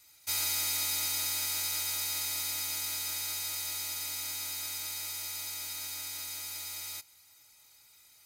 PPG 001 Dissonant Weirdness E5
This sample is part of the "PPG
MULTISAMPLE 001 Dissonant Weirdness" sample pack. It is an experimental
dissonant chord sound with a lot of internal tension in it, suitable
for experimental music. The sound has a very short attack and a long
release (25 seconds!). At the start of the sound there is a short
impulse sound that stops very quick and changes into a slowly fading
away chord. In the sample pack there are 16 samples evenly spread
across 5 octaves (C1 till C6). The note in the sample name (C, E or G#)
does not indicate the pitch of the sound but the key on my keyboard.
The sound was created on the PPG VSTi. After that normalising and fades where applied within Cubase SX.
dissonant, ppg, multisample